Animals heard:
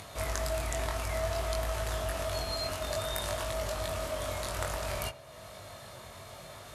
Black-capped Chickadee, Wood Thrush